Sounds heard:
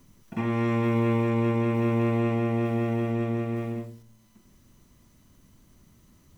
bowed string instrument, musical instrument, music